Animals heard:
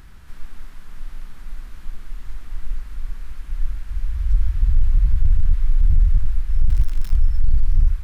Black-throated Green Warbler